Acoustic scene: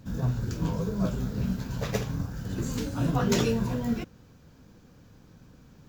crowded indoor